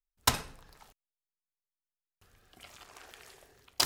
Meat Slap 4
Meat Slap Guts Fall